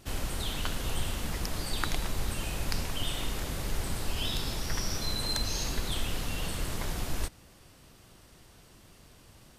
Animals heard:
Black-throated Green Warbler, Blue-headed Vireo